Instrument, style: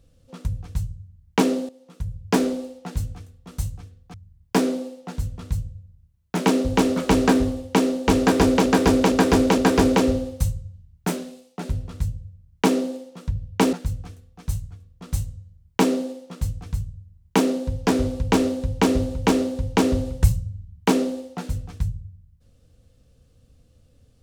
drum kit, hiphop